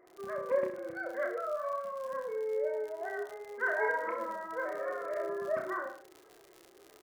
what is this
wolves howling - recorded at Wolf Haven International - a wolf sanctuary in Washington
State